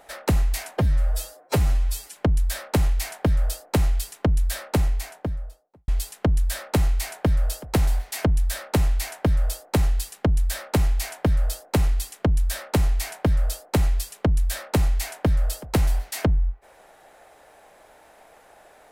Tight Metallic Drum Loop
Sharp and tightly timed and EQ'd dance drum loop with metallic percussion.